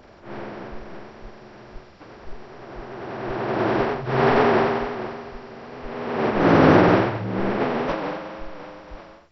Electromagnetic antenna sound
This is an electromagnetic sound of an UbiCA Lab (UPF) robot antenna. This robot is able to take inventory of a shop without the need of any prior knowledge and with the minimal set of resources.